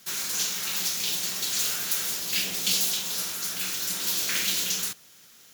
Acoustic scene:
restroom